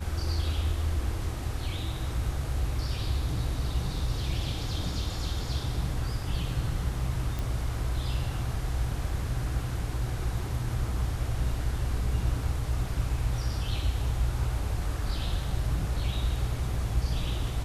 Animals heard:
Ovenbird, Red-eyed Vireo